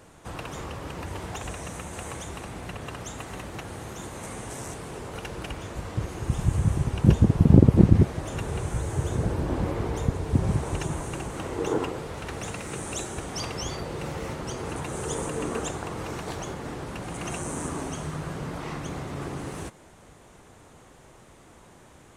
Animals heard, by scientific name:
Yoyetta cumberlandi